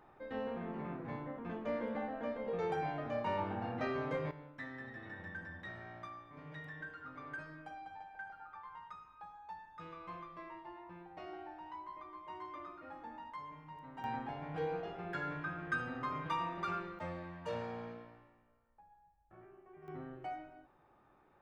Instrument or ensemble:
solo piano